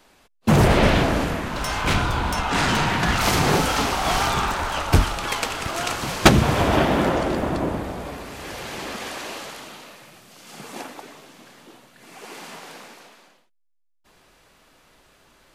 Pirat-battle
Compilation of sounds as a navy battle on a pirate ship
fight, battle, pirate, navy-battle, cannon, ship